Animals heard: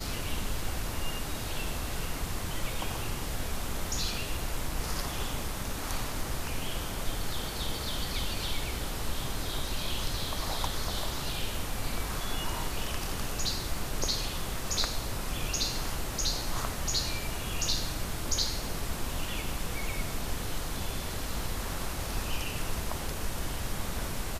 American Robin, Hermit Thrush, Least Flycatcher, Ovenbird, Red-eyed Vireo